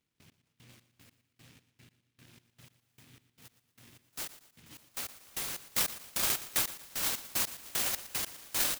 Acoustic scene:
restroom